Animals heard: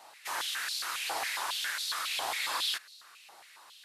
Common Yellowthroat